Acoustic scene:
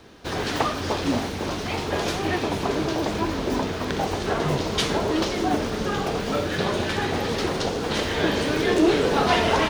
subway station